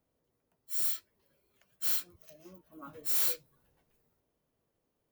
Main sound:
sniff